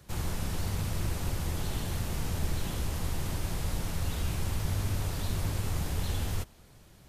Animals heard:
Red-eyed Vireo